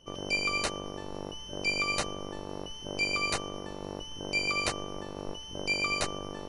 Another ambient loop with a percussive sound. Loopable @90bpm.